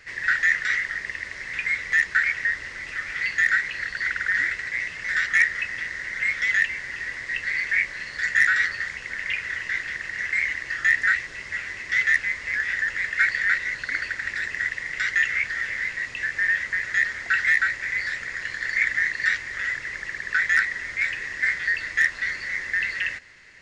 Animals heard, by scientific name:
Boana bischoffi, Boana leptolineata, Leptodactylus latrans, Sphaenorhynchus surdus